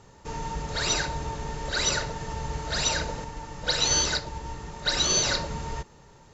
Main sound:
slide rail